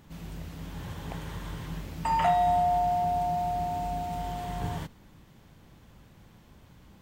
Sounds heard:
bell ringing